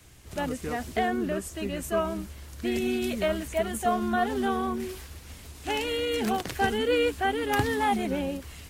This is the first result of FastICA applied on this audio:
Full details about the process are in this scikit-learn tutorial I've written (the text is in Brazilian Portuguese):
ica, processed, sing, song, students, sweden, two, vocal, voices, worksong